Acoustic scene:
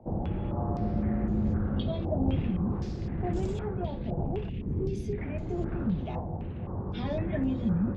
bus